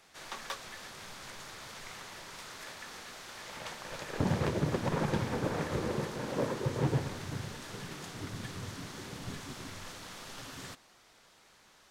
The Great Song of Summer Rain - STEREO
The whole "song" of a great summer thunder-storm. Extrem stereo of two microphones 2 metres appart.
Thunder, urban-recording, nature, Wind, Rain, outdoor, field-recording